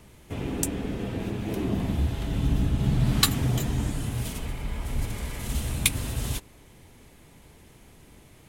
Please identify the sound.
19.07.12 mysterious feildrecording
19.07.2012: the old fieldrecording I found in my audio files. I don't remeber what it was and where exactly (for sure somewhere in Poznań). There is a lot of noise ans something really strange I can't recognize (somthing like typwriter or cashmaschine). This strange soundscape was recorded inside trhe car.
car, fieldrecording, hiss, hum, interior, machine, noise, Pozna, swooosh, wind